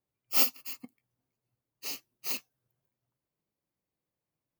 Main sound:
sniff